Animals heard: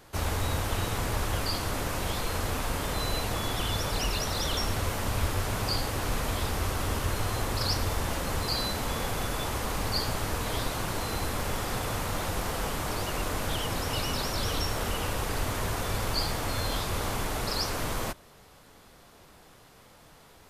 Dusky Flycatcher, MacGillivray's Warbler, Mountain Chickadee, Western Tanager